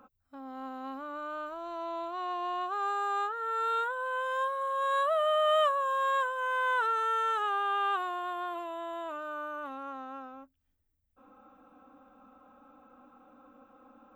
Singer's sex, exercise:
female, scales